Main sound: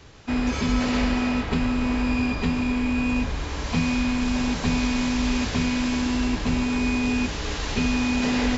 slide rail